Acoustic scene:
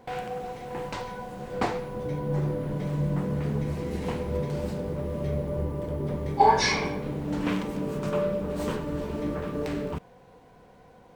elevator